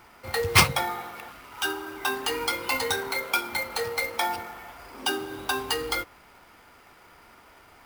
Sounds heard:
phone ringing